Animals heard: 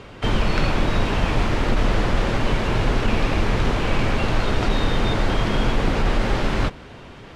American Robin, Black-capped Chickadee, Hermit Thrush